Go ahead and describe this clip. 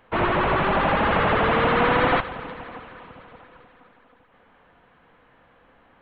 Frequency Riser
I tweaked the pitch envelope on this little synth phrase and added reverb and a frequency shifter.